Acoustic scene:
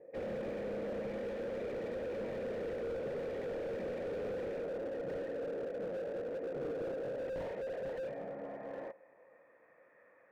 cafe